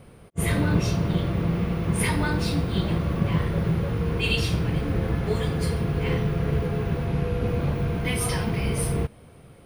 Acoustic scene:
subway